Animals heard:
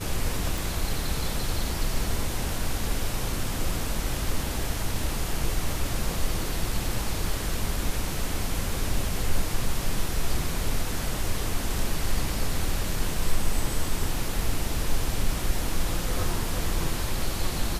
Golden-crowned Kinglet, Yellow-rumped Warbler